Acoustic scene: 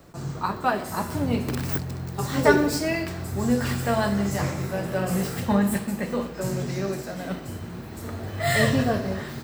cafe